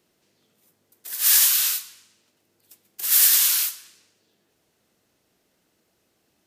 Broom sweep in a garage